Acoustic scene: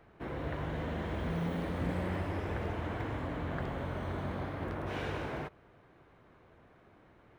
street